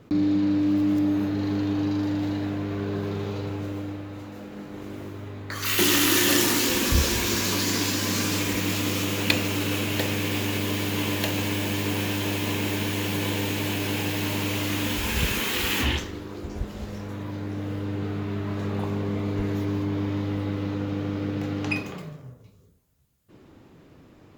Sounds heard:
light switch, microwave, running water